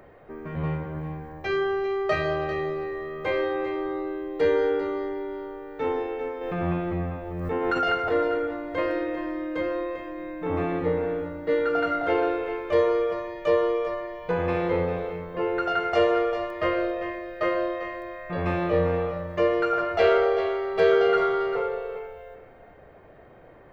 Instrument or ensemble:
solo piano